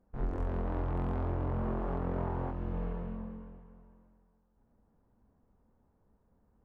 inception-stab-l
I just took the left channel and normalised it.
coursera, inception, mooc, wham